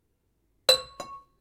handling glass on cement
cement, glass